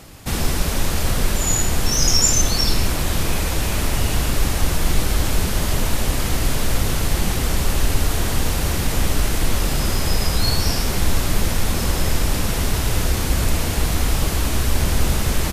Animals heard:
Black-throated Green Warbler, Brown Creeper, Scarlet Tanager